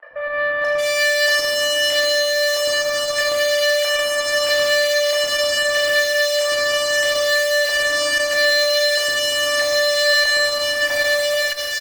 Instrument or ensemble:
baroque alto recorder